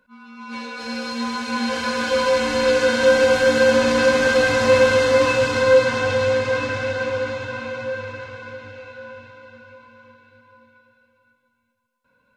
Long "sting" describing destroyed and abandoned area, location, city, buildings ruins. Inspired by abandoned theme in rather wide scope.
I made this by tuning a sound in a sophisticated Reaktor Instrument and applying custom Stretch Curve in Paulstretch after.